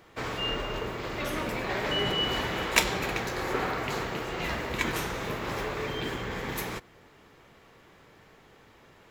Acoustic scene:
subway station